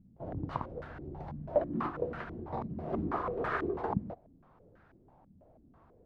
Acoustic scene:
elevator